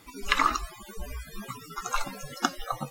splashes splats
playing with a bottle of bio oil for watery sounds